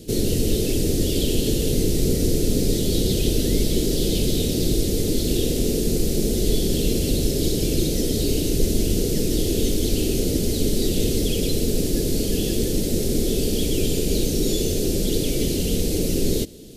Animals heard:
Brown Creeper, Ovenbird, Red-eyed Vireo